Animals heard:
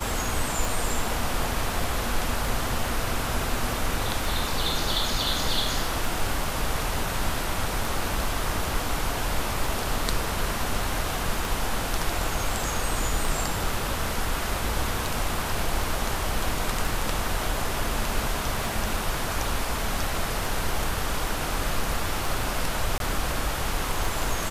Blackburnian Warbler, Ovenbird